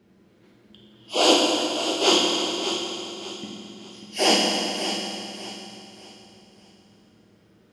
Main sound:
sniff